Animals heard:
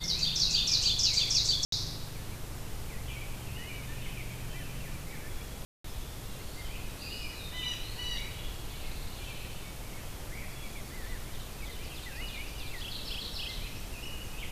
American Robin, Blue Jay, Eastern Wood pewee, Mourning Warbler, Ovenbird, Pine Warbler, Rose-breasted Grosbeak